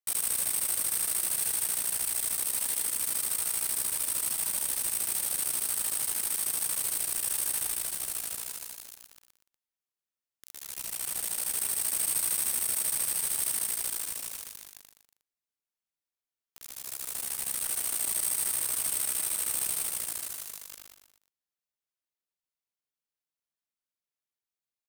cicada glisson synthesis
A cicada's stridulation was modeled digitally using a form of granular synthesis known as glisson synthesis.
synthesis, cicada, granular, glisson, glisson-synthesis, bioacoustics, pulsar-synthesis